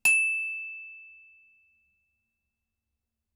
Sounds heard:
glockenspiel, mallet percussion, percussion, musical instrument, music